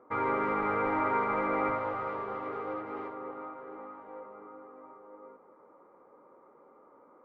A luscious pad/atmosphere perfect for use in soundtrack/scoring, chillwave, liquid funk, dnb, house/progressive, breakbeats, trance, rnb, indie, synthpop, electro, ambient, IDM, downtempo etc.
luscious, evolving, house, 130-bpm, atmosphere, ambience, pad, liquid, melodic, effects, progressive, wide, long, reverb, 130, dreamy, soundscape, morphing, expansive